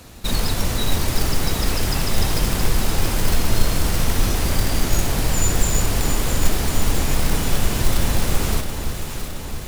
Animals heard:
Black-throated Green Warbler, Golden-crowned Kinglet, Swainson's Thrush, Winter Wren